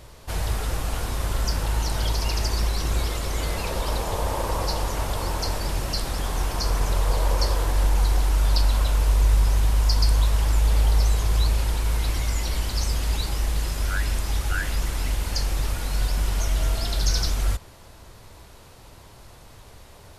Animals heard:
Mariqua Sunbird